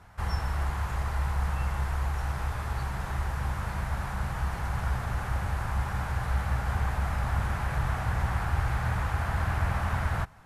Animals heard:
Song Sparrow